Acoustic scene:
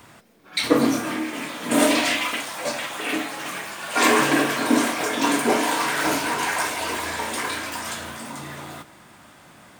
restroom